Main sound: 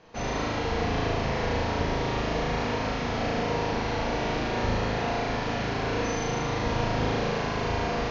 fan